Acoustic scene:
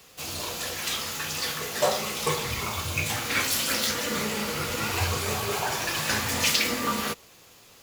restroom